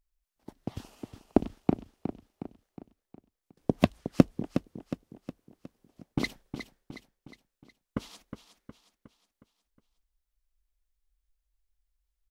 child footsteps (Foley) wearing sneakers and walking on wood.
KM201-> ULN-2.